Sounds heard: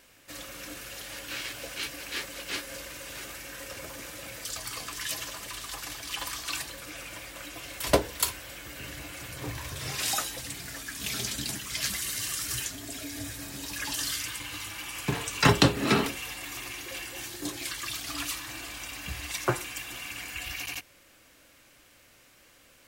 cutlery dishes, running water